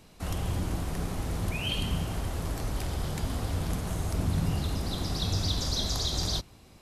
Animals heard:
Ovenbird